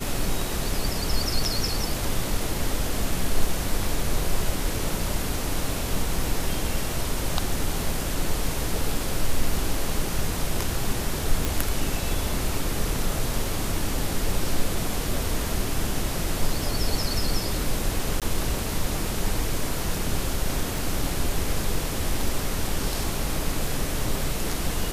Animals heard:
Hermit Thrush, Yellow-rumped Warbler